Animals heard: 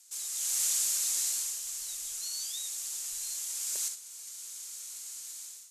Eurasian Skylark, Hawaii Amakihi